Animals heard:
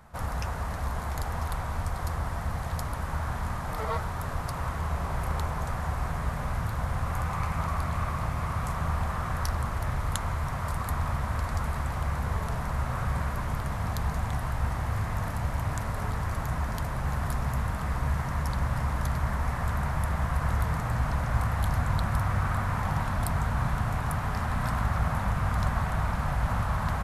Canada Goose